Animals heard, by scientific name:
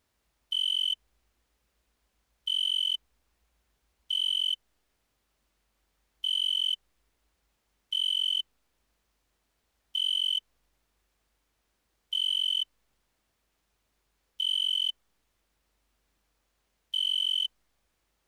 Oecanthus pellucens